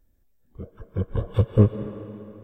Short Evil Laugh 2
Sound of a man quickly laughing, useful for horror ambiance